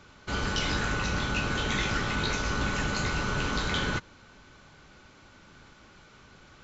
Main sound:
pump